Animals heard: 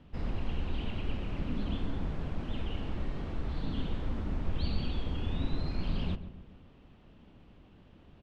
American Robin, Eastern Wood pewee, Red-eyed Vireo